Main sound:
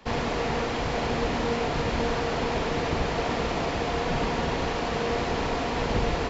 fan